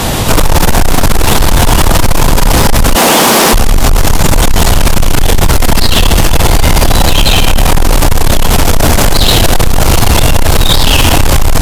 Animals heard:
Red-eyed Vireo